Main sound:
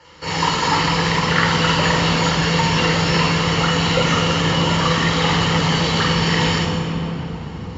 pump